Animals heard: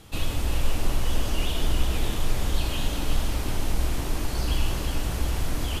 Red-eyed Vireo